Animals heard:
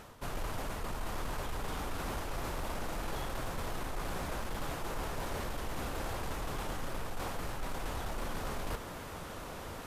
Red-eyed Vireo